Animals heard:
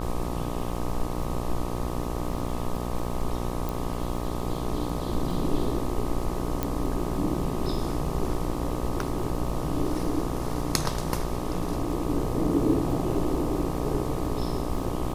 American Robin, Ovenbird